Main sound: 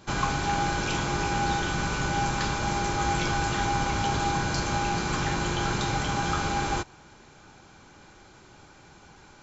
pump